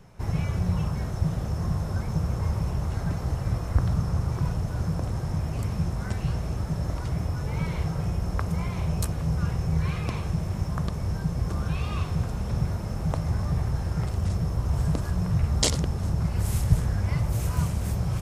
newyears party3
A party in the distance and fireworks and firecrackers recorded with Olympus DS-40 and unedited except to convert them to uploadable format.
fireworks, new, years